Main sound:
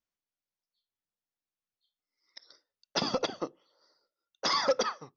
cough